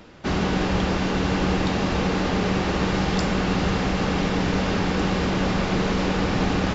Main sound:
pump